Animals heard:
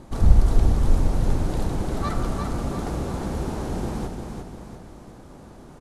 Canada Goose